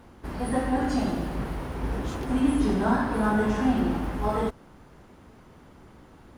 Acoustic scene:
subway station